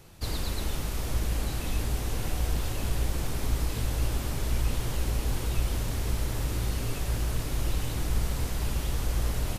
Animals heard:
American Goldfinch, Red-eyed Vireo